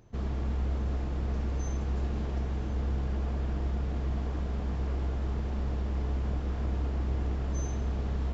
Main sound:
fan